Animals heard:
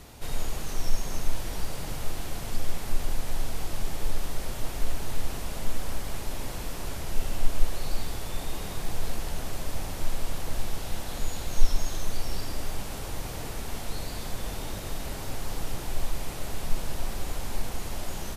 Brown Creeper, Eastern Wood pewee, Ovenbird